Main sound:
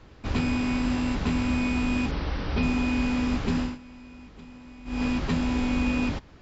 slide rail